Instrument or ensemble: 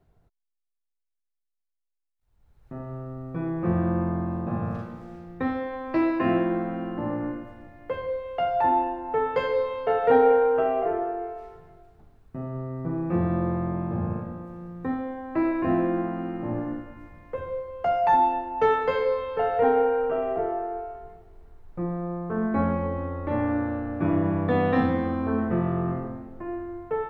solo piano